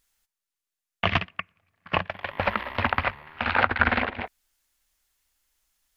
Sampler Tree Falling
created by crunching crisps in my mouth and slowing it down with door creak added